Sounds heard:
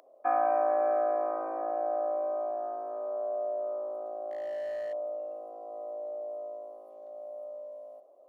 piano, keyboard (musical), musical instrument, music